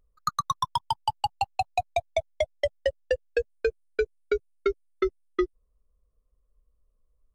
Clicker down long
A clicker sound with changing speed.
Clicker, Landing, FX, effects, SFX